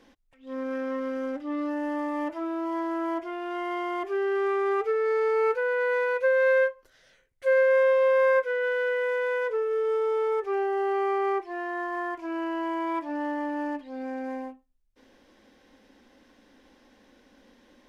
Flute - C major - bad-tempo-staccato
Part of the Good-sounds dataset of monophonic instrumental sounds.
instrument::flute
note::C
good-sounds-id::6995
mode::major
Intentionally played as an example of bad-tempo-staccato
scale, Cmajor, neumann-U87, flute, good-sounds